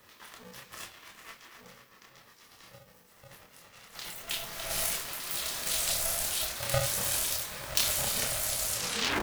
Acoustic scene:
restroom